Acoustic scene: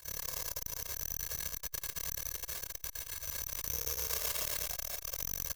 elevator